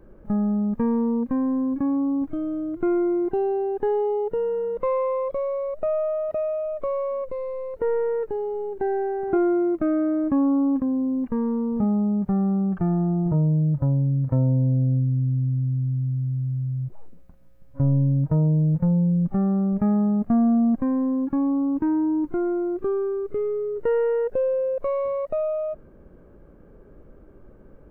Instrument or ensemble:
electric guitar